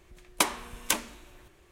machine clicks or breaker box switches button
box, breaker, button, clicks, machine, or, switches